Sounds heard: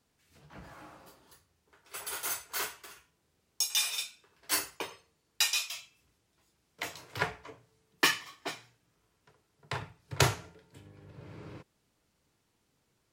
cutlery dishes, microwave, wardrobe drawer open close